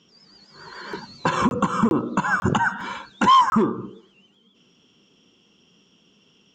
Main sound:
cough